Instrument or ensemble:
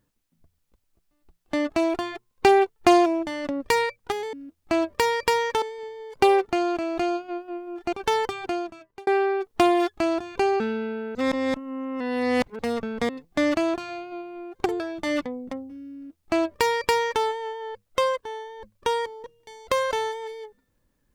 acoustic guitar